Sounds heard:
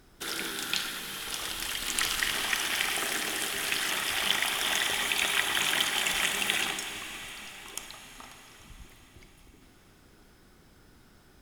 water tap and faucet, domestic sounds and home sounds